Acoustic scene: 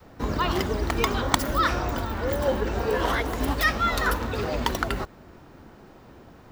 park